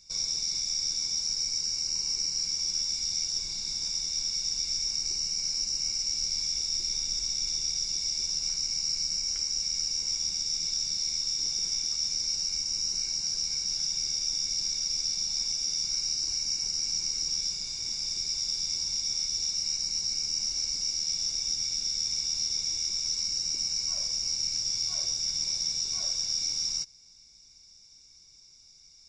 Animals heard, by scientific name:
Physalaemus cuvieri